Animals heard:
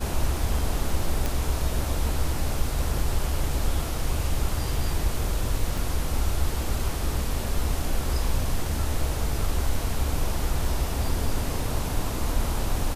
Black-throated Green Warbler